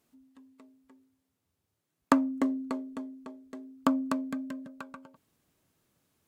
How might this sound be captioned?
Rattle Drum
african, bead, beat, drum, Rattle, rhythm, toy